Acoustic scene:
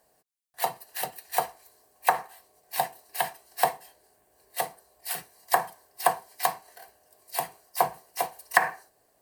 kitchen